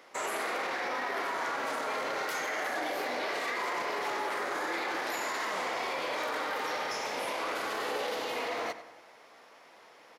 Large Hall Ambiance with School Children
A large group of school children are gathered in a library entrance hall. It's a large reverberant space. I walk up some stars away from the crowd and the reverberence changes. A child discovers they can make squeaking sounds with their shoes (annoying, unless you are recording, then it's great :).
binaural, ambiance, school-children, reverberant, crowd, people, field-recording